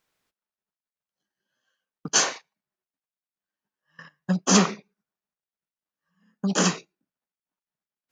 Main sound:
sneeze